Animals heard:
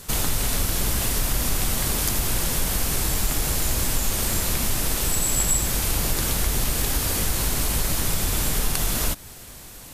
Black-and-white Warbler, Golden-crowned Kinglet